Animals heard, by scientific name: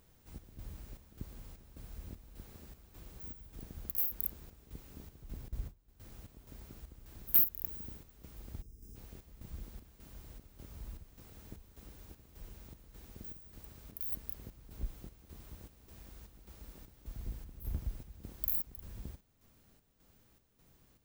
Isophya tosevski